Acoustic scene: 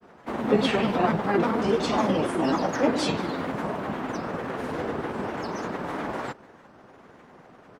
subway station